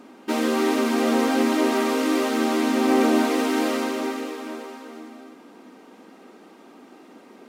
C minor dominant 7th chords sustained. Made in Reason 3. Set to 160bpm.